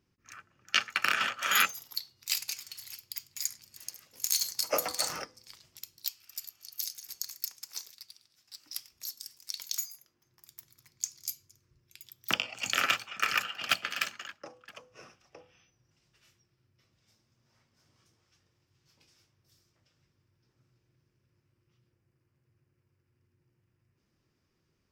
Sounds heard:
footsteps, keychain